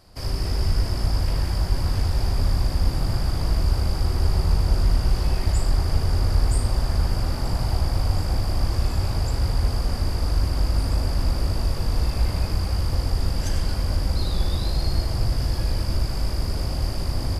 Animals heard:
Eastern Wood-Pewee, unidentified bird